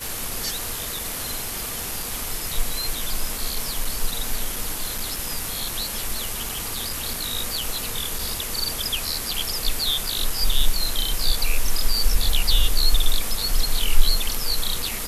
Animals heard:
Eurasian Skylark, Hawaii Amakihi